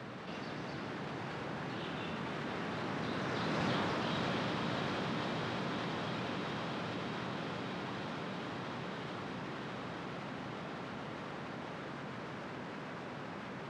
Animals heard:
Ovenbird, Red-eyed Vireo